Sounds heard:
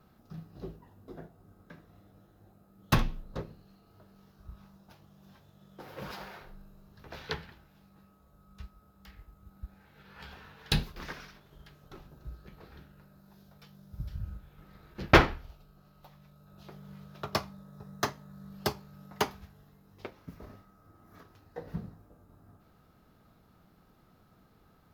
door open close, footsteps, light switch, wardrobe drawer open close